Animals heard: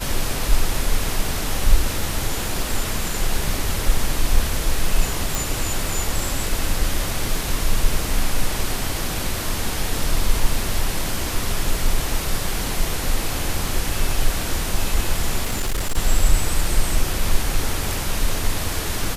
Golden-crowned Kinglet, Red-breasted Nuthatch